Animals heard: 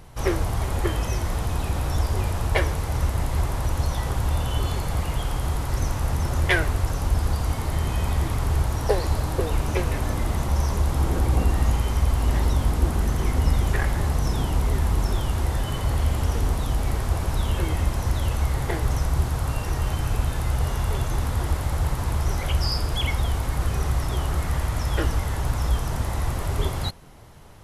Eastern Kingbird, Gray Catbird, Northern Cardinal